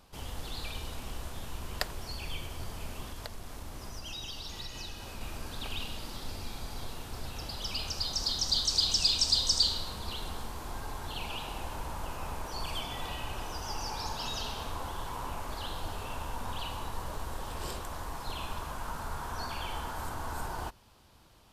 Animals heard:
Chestnut-sided Warbler, Ovenbird, Red-eyed Vireo, Wood Thrush